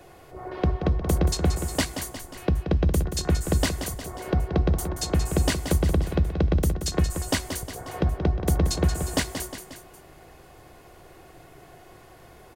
now beat synth 1
These sounds are from a new pack ive started of tracks i've worked on in 2015.
From dubstep to electro swing, full sounds or just synths and beats alone.
Have fun,
Bass, beat, Dance, Dj-Xin, Drum, Drums, EDM, Electro-funk, House, loop, Minimal, Sample, swing, Synth, Techno, Trippy, Xin